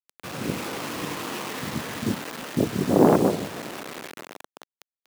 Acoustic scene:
residential area